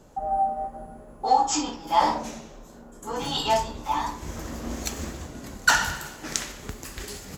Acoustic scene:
elevator